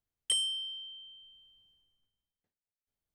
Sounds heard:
marimba and xylophone, mallet percussion, percussion, musical instrument, music